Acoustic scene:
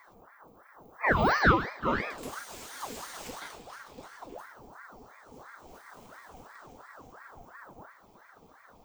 elevator